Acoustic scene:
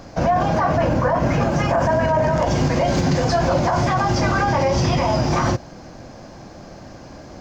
subway